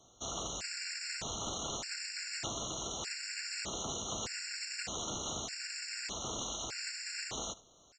Rainy night in New Orleans
Heavy rain in New Orleans. Recorded 27 April, 2016.
New-Orleans, rain